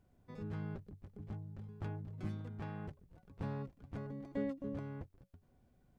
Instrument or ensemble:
acoustic guitar